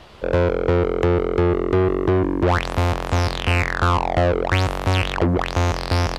Monotron->OD808->Filter Queen->Ensemble